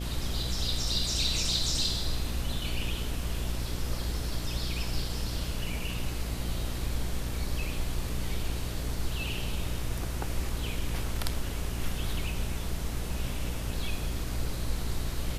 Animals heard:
Ovenbird, Red-eyed Vireo